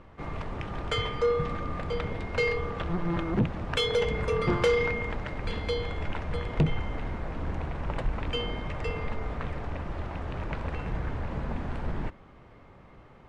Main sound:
cowbell